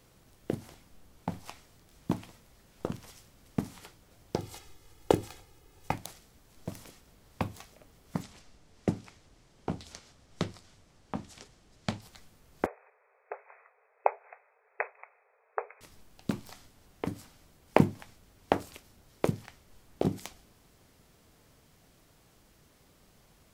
concrete 08a womanshoes walk
Walking on concrete: woman's shoes. Recorded with a ZOOM H2 in a basement of a house, normalized with Audacity.
steps, footsteps, concrete, walking, walk